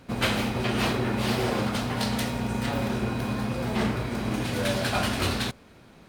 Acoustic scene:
crowded indoor